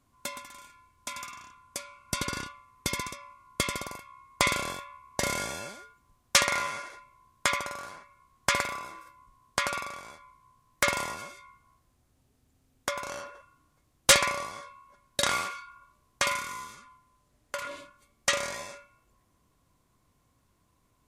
Tin can again....